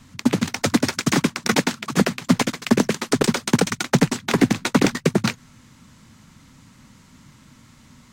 This is a digital mastered single horse galopp.
run, gallop, horse, Galopp